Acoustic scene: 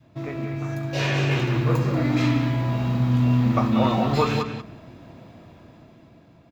crowded indoor